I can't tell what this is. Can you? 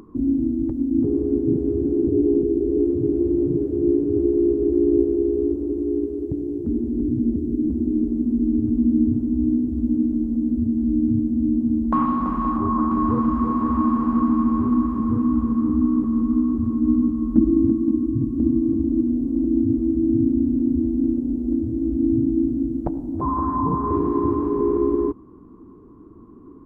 Sonaresque background theme
atmospheric, background, signal, sonar